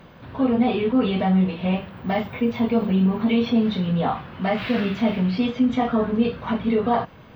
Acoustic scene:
bus